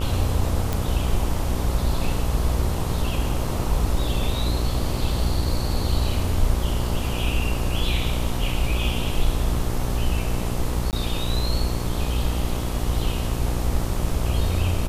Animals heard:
Eastern Wood pewee, Pine Warbler, Red-eyed Vireo, Scarlet Tanager